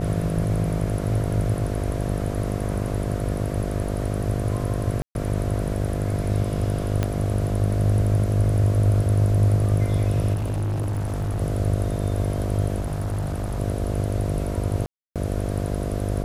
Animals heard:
Red-winged Blackbird